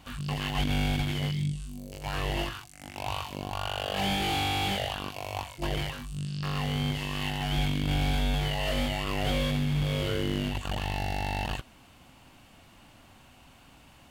A bass to squelch thine face wyth.
big, electronic, formant, massive, talk, crispy, evolving, sub, wobble, morphing, talking, weird, bass, vowel, dub, dubstep, distorted, full-on, harsh, voice, gnarly, effect, robotic, huge, low, crunchy, wobbles